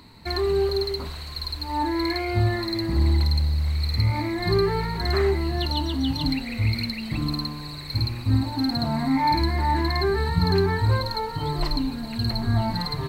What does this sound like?
summer night in the middle of france. Jazz musicians playing inside a french farm. I record the nature sound outside with nagra IVs & Schoeps mk5.
farm, field-recording, nature, night, summer